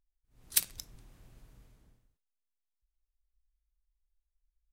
DSP Foley LighterFlick
Lighter-Flick, Foley-Sounds, Zoom-H4